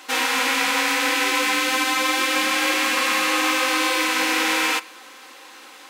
Korg Electribe 2 recorded with a Zoom H-5.
Minimal processing and conversion in ocenaudio.
More drones:
50s, 60s, 70s, atmosphere, creepy, dark, drone, experimental, fx, groovebox, haunted, horror, radiophonic, scary, science-fiction, sci-fi, sinister, space, spooky, synthesizer, terrifying, terror, weird